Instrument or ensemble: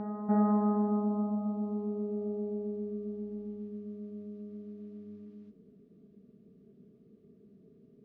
dan tranh